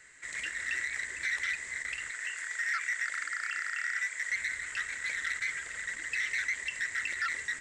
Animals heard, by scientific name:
Boana bischoffi, Leptodactylus latrans